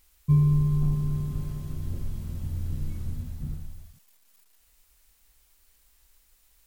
Bell-like resonance with few overtones
metal, ping, bell, field-recording, resonant, metallic, sword